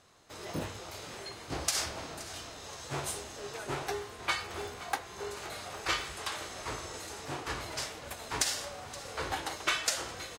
market ext alley hardware repair shops like Waterworld metal banging and grinding lowtrim workshop version Mbale, Uganda, Africa 2016
alley, hardware, market, repair, shops, Waterworld